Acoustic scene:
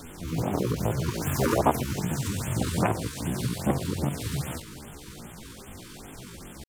street